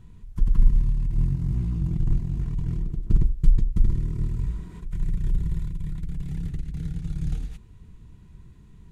rustle.box-growl 9
recordings of various rustling sounds with a stereo Audio Technica 853A
deep, low, bass, box, rustle, growl, cardboard